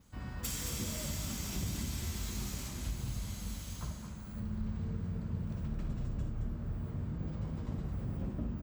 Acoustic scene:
bus